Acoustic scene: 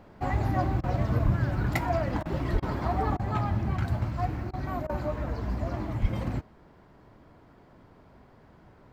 park